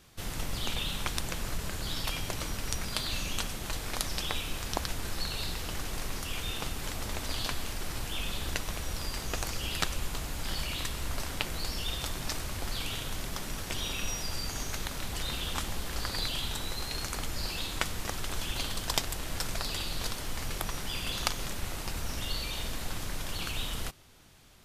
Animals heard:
Black-throated Green Warbler, Eastern Wood pewee, Red-eyed Vireo